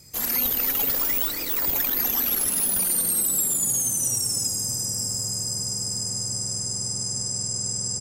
A piercing scifi effect drone.